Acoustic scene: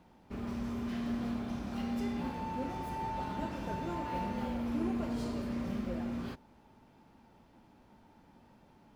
cafe